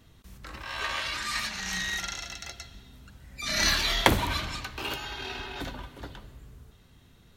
I recorded this classic creaking door opening, pausing, and then slamming shut at a campground in Wisconsin.
creepy-door-opening, door-slam